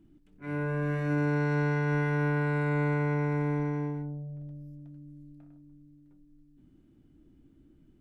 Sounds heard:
bowed string instrument, musical instrument, music